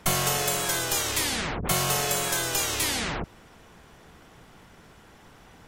147 IDK melody 05
IDK melody synth